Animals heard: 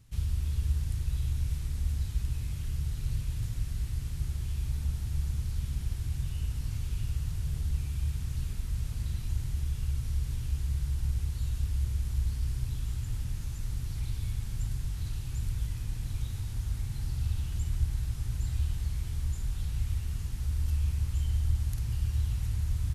Black-capped Chickadee, Red-eyed Vireo